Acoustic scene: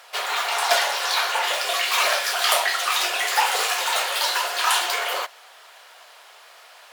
restroom